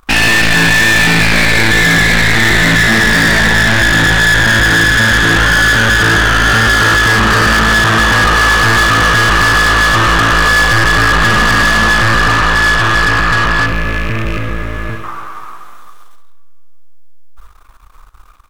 UFOs over Antarctica
UFOs are passing over Antarctica.
2 layered malstroem patches, faded in and faded out.